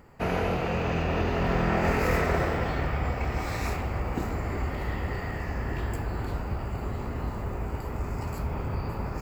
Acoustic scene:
street